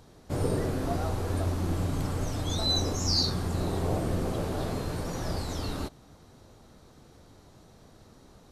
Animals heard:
Rufous-collared Sparrow